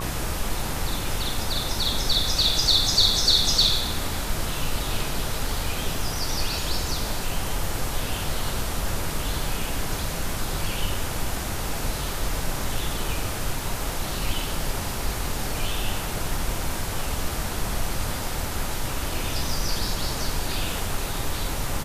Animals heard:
Chestnut-sided Warbler, Ovenbird, Red-eyed Vireo